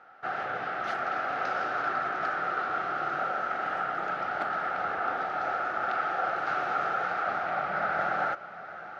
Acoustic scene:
residential area